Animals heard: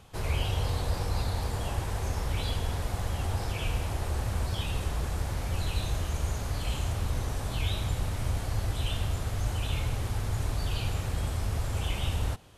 Common Yellowthroat, Red-eyed Vireo